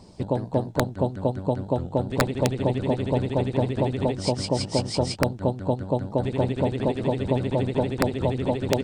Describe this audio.
06-permanent.summer.officially.announced
an attempt at making 'music' using vocal elements only.
Title makes reference to a serendipitous mix of words appearing in that file